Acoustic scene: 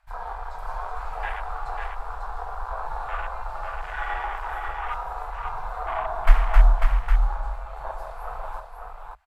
cafe